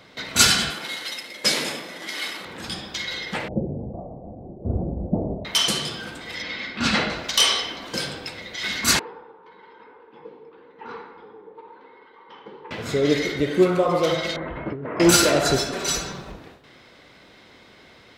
Fitness room Posilovana AMB
Ambience of the fitness centre.
gym, fitness, centre, amb